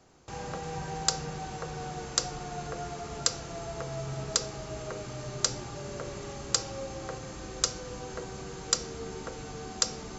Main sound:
valve